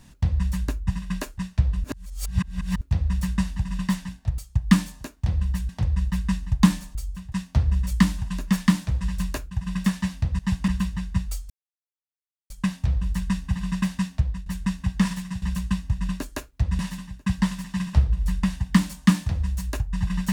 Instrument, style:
drum kit, latin